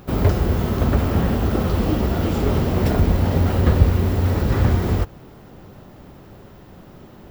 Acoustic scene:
subway station